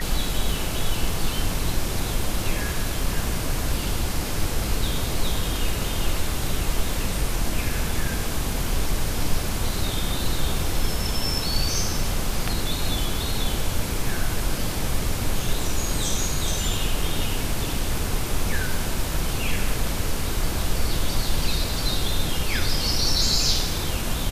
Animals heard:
Black-throated Green Warbler, Blackburnian Warbler, Chestnut-sided Warbler, Ovenbird, Veery